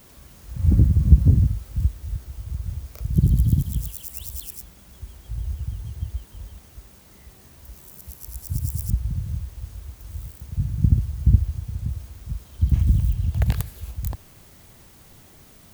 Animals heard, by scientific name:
Pseudochorthippus parallelus